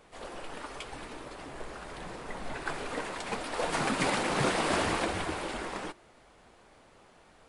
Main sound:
waves